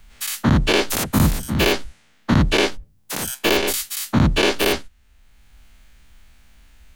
Electro Fab 001
Produced for music as main beat.
drum, loops, industrial, electro